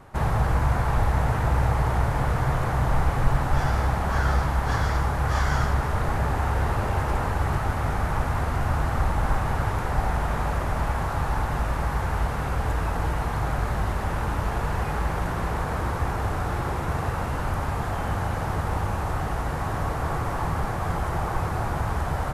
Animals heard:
American Crow